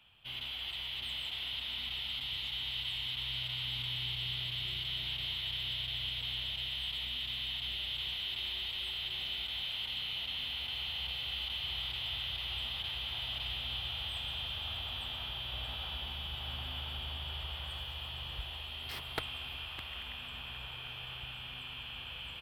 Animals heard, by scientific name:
Diceroprocta grossa